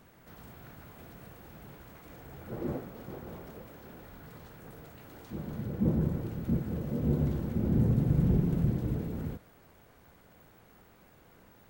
Thunder from 2nd floor balcony on laptap via usb mic.
thunder, storm, field-recording